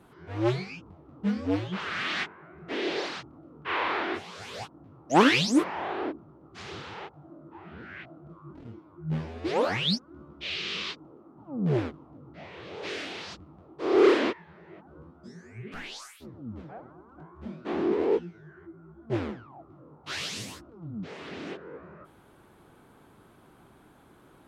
Space swirls
Disquieting, swirly sounds from a far-off galaxy. Sample originally generated using a Clavia Nord Modular and then processed with software.